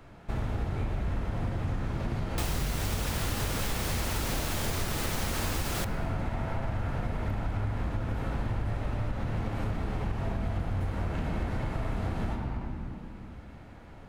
0328 Crossroads at night Naebang
Crossroads at night. Traffic and some music and people in the background.
20120624
bus, field-recording, horn, korea, motorbike, seoul, traffic